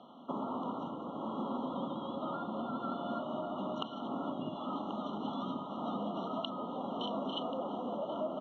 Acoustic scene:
residential area